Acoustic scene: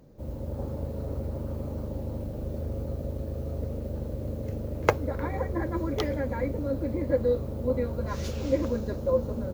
car